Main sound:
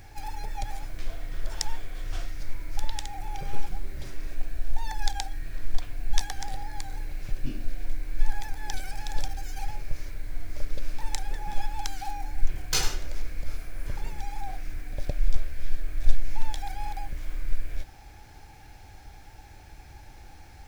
mosquito